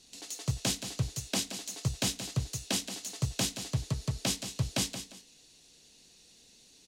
dnb beat 1 175
Typical drum'n'bass loop with punchy kick & snare.
2step, bass, beat, break, dance, dnb, drum, jungle, loop, processed